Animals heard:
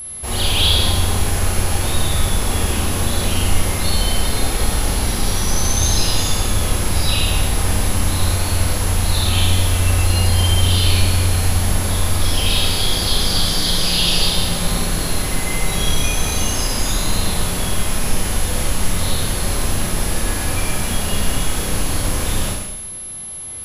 Black-throated Green Warbler, Eastern Wood pewee, Hermit Thrush, Ovenbird, Red-eyed Vireo